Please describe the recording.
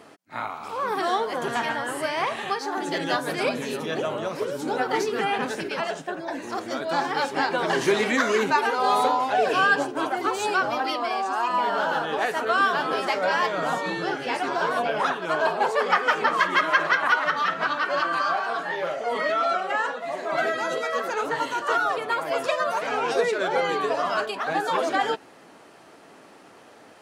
Interior vocal (French) ambiences: party on!
walla, party, vocal-ambiences